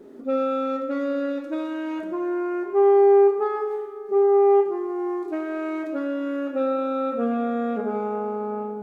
Sax Alto - G# Major
Part of the Good-sounds dataset of monophonic instrumental sounds.
instrument::sax_alto
note::G#
good-sounds-id::6863
mode::major
scale, alto, good-sounds, GsharpMajor, neumann-U87, sax